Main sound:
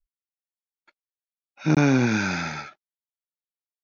sigh